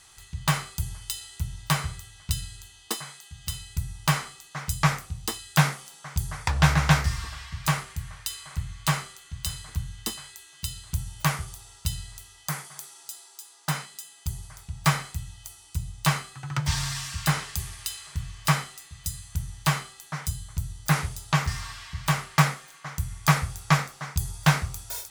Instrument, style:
drum kit, funk